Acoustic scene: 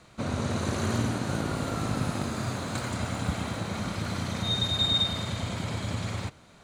street